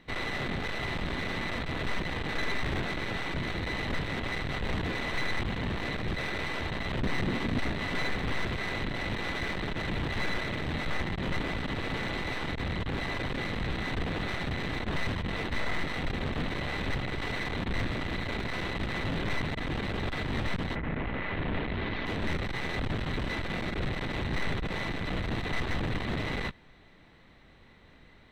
The sound of a small pond along with other sounds located in Gibraltar's Alameda Botanic Gardens.